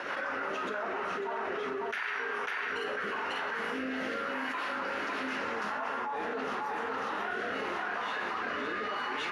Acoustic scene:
restaurant